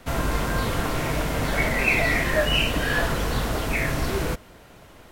Two police cars and the firebrigade arrive somewhere close to my house. Something must have happened but I haven't found out what. After a while an ambulance and another police car are heading for more trouble somewhere else. Birds (sparrows, a blackbird and a crow) keep singing and children keep playing. Recorded with an Edirol cs-15 mic plugged into an Edirol R09 in the afternoon of the thirteenth of June 2007 in Amsterdam (the Netherlands)
ambulance, field-recording, human, noise, police-car, street, street-noise